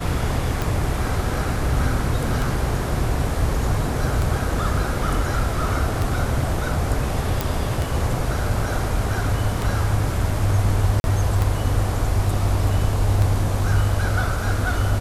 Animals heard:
American Crow